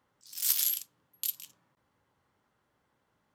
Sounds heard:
coin (dropping), domestic sounds and home sounds